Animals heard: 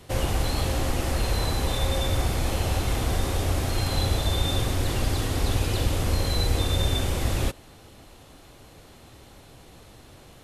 Black-capped Chickadee, Ovenbird